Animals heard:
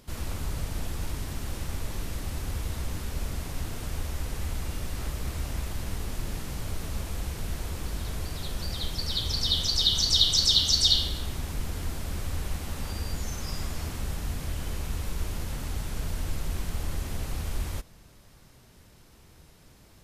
Hermit Thrush, Ovenbird